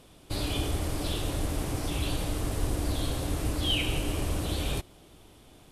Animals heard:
Red-eyed Vireo, Veery